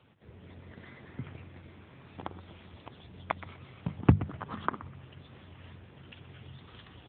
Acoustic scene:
park